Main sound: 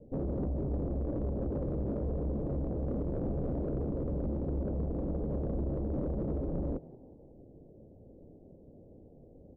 fan